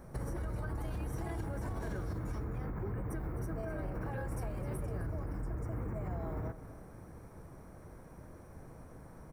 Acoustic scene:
car